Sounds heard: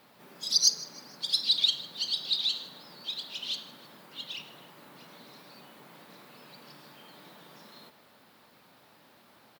bird, wild animals, animal